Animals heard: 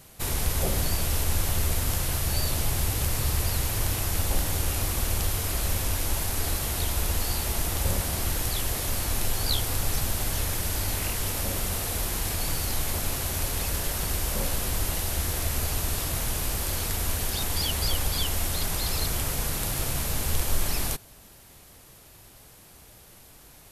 Eurasian Skylark, Warbling White-eye